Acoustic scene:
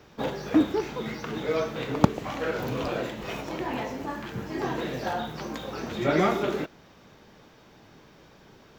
crowded indoor